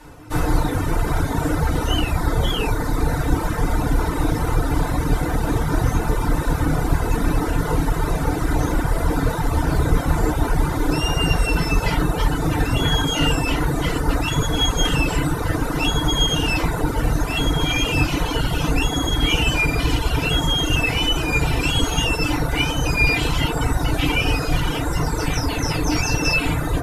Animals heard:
Golden-faced Tyrannulet, Slate-throated Redstart, Yellow-headed Caracara